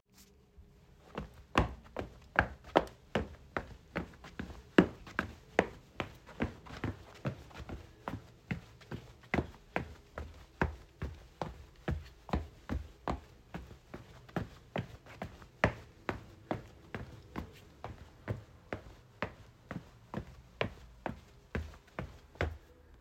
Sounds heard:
footsteps